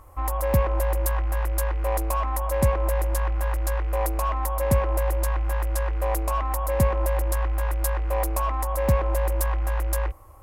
hard club trance loop 115bpm
Hard trance loop timed at 115bpm for your creative productions, enjoy :)
club, dance, floor, hard, loop, looper, sequence, sub, techno, trance, trippy